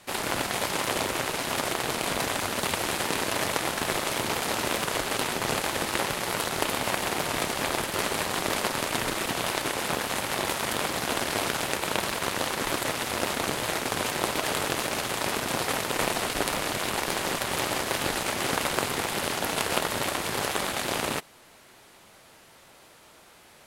Inside a tent with rain (good for loop)
This was recorded during a thunder night in Skradin (Croatia) in September 2014. A friend and I slept in a tent, but I couldn't with the noise that made the rain. So, I decided to record it with my Zoom H4n...
rain, weather, camping, field-recording